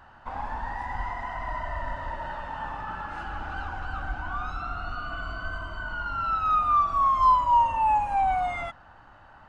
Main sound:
siren